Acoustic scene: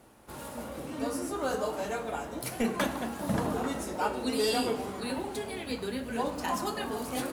cafe